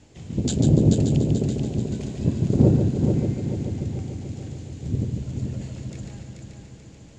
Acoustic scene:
park